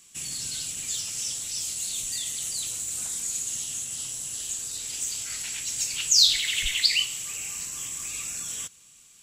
Rey Ambiente Isla
Tropical Day Ambiance on an island in the lake of Nicaragua. One very present bird sounds like a "loop" but it is nature as is.
tropical, insects, birds, stereo, ambience, natural